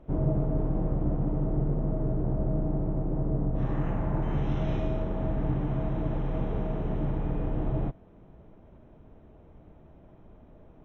Dark Ambient 022
ambience, ambient, atmo, atmosphere, background, background-sound, creepy, dramatic, evil, experimental, film, haunted, horror, oscuro, ruido, sinister, soundscape, suspense, tenebroso, terrifying, terror, thrill, weird, white-noise